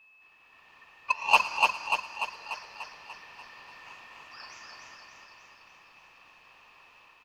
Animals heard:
Red-eyed Vireo